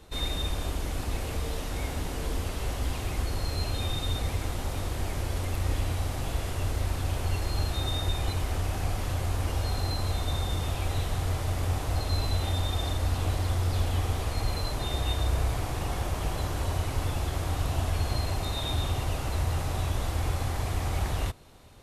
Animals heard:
Black-capped Chickadee